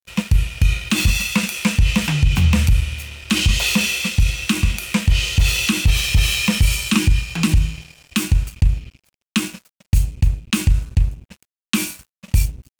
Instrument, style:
drum kit, funk